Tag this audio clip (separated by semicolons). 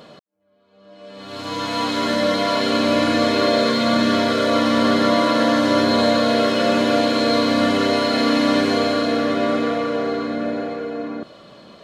ambience; morphing; 130; atmosphere; long; liquid; melodic; pad; effects; wide; expansive; house; reverb; dreamy; 130-bpm; luscious; soundscape; evolving; progressive